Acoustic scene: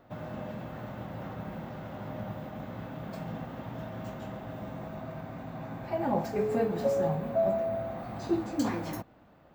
elevator